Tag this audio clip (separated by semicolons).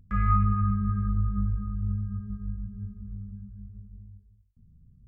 bell; bell-tone; bong; dong; gong